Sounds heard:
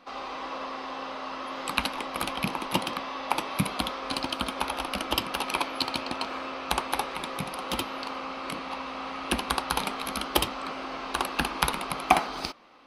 keyboard typing, vacuum cleaner